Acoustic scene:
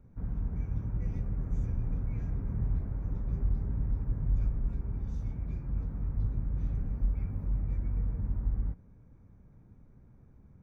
car